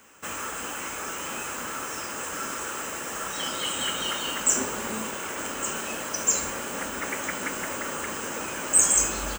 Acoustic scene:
park